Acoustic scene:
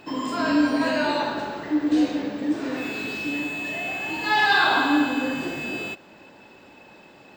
subway station